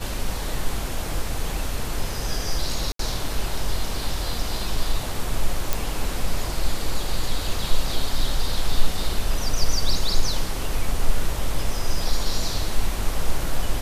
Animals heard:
Black-and-white Warbler, Chestnut-sided Warbler, Ovenbird